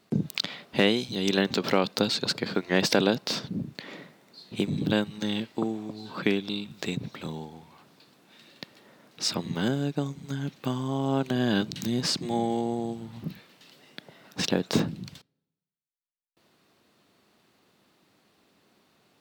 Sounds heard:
singing, human voice